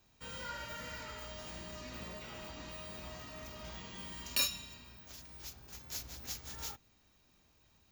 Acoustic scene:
restaurant